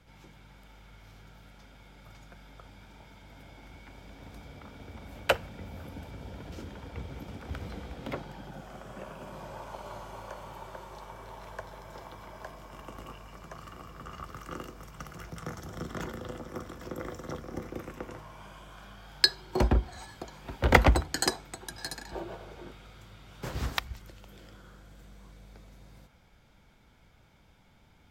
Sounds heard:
cutlery dishes, running water